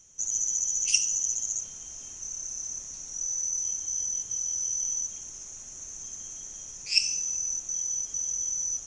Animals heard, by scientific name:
Dendropsophus minutus